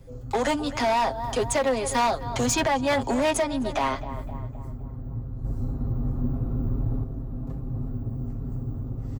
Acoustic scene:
car